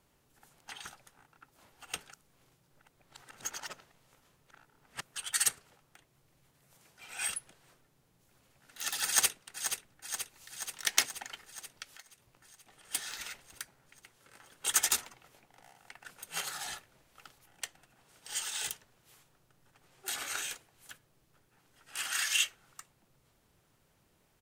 Cloths hangers closet
Clothing on hangers. Hangers rattling and sliding.
closet, hangers, rattling, sliding